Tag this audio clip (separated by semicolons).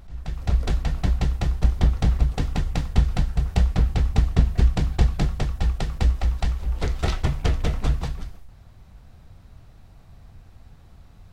foley; table; trembling